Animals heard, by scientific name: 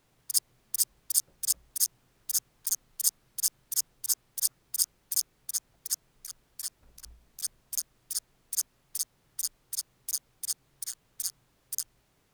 Thyreonotus corsicus